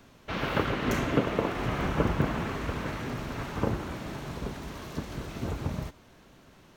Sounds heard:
thunder, rain, water, thunderstorm